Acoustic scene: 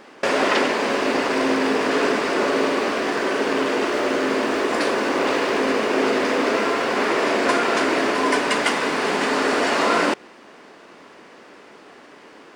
street